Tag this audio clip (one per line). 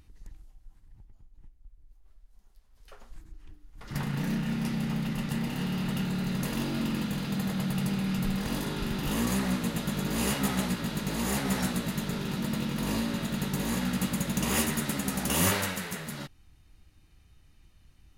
kick
idling
start
motorbike